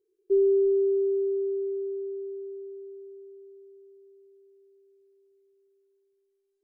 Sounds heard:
keyboard (musical), musical instrument, music